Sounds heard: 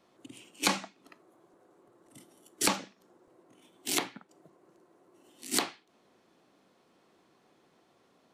domestic sounds and home sounds